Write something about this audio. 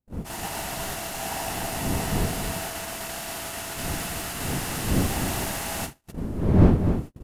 Clara Hose cleaning floor
Cleaning of floor with a hose.